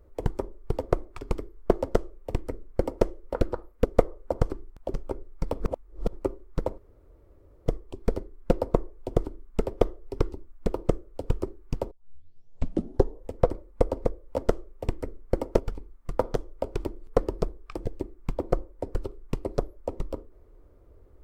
SFX - Horse - Trot
Sound of trotting horse made with cups on soft pad in old-fashioned radio show style